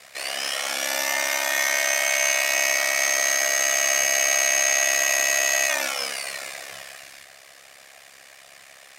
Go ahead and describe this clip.
vibrating sander and saw tool
A vibrating saw or sanding tool
shake, sander, vibrating, rub